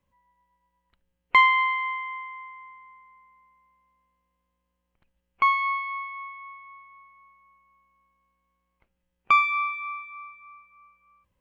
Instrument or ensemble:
electric guitar